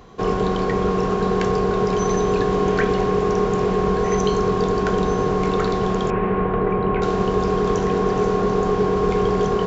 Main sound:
pump